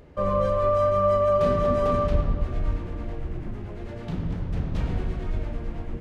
A song I made that can be used as a soundtrack
soundtrack, theme, epic, trailer, movies, song